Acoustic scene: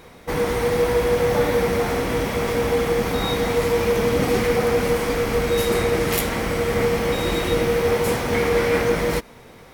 subway station